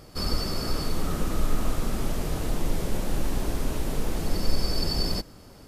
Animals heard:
American Crow, Dark-eyed Junco